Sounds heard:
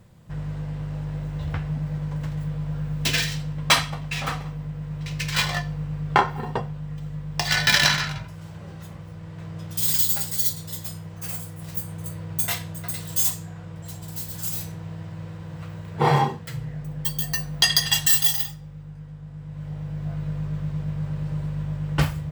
cutlery dishes, microwave, wardrobe drawer open close